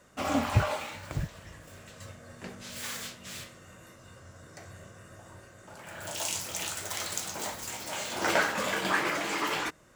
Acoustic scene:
restroom